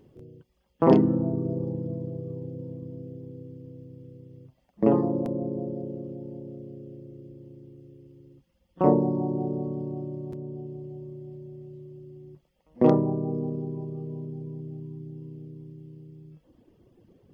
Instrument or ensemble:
electric guitar